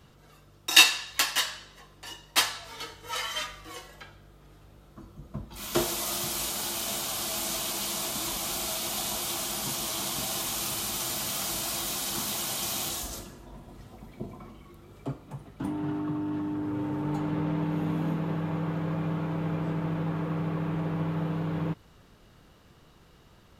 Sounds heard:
cutlery dishes, microwave, running water